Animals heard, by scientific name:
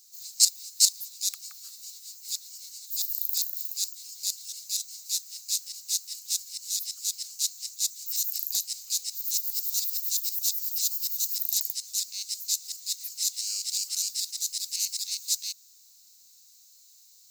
Platycleis affinis